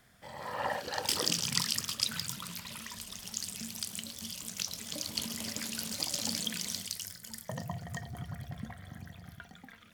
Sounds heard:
trickle and dribble, bathtub (filling or washing), sink (filling or washing), gurgling, splash and splatter, liquid, pour, domestic sounds and home sounds, water